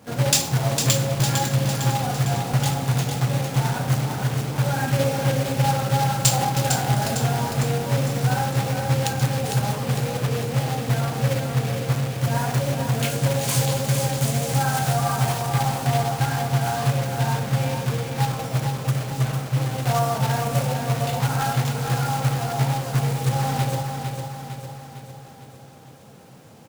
Taiwan Taipei temple
temple, Asia, Taipei, Taiwan